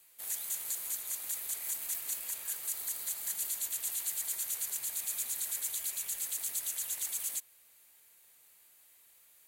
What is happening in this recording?
The recording was done with the Soundman OKM II and a Sharp minidisk recorder MD-DR 470H.
A very refreshing sound on a hot day, this sprinkler in a small garden.
It was operated with ground-water, so no waste of expensive tap water.